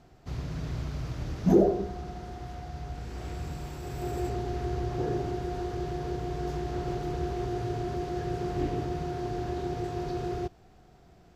A belt driven gearbox running for a few seconds. Some background noise.